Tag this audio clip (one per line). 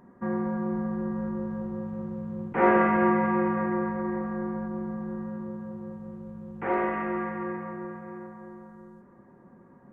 Field-recording
Gothic
Germany
Church-bells